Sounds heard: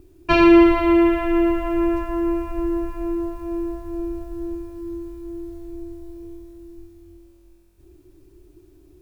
piano, keyboard (musical), musical instrument, music